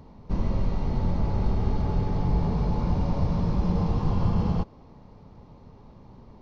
Drone DarkEmptiness
A huge, dark, airy drone with lots of slowly churning movement to it. Made with Native Instruments' Metaphysical Function.
Note: you may hear squeaking sounds or other artifacts in the compressed online preview. The file you download will not have these issues.
rumble, low, huge, ominous, deep, drone, suspense, thriller, big, horror, scary, dark